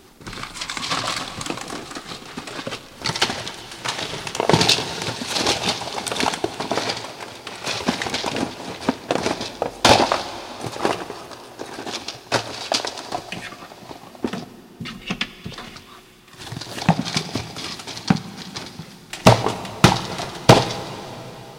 frantic searching
This is the foley sound of someone frantically searching for something in drawers and cupboard as if in a panic or robbery. Recorded with a Shure SM58 and a Marantz digital recorder.